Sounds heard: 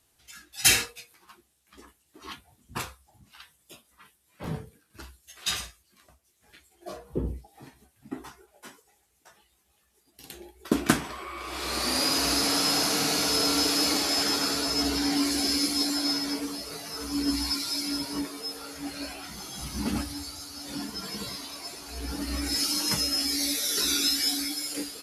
cutlery dishes, footsteps, vacuum cleaner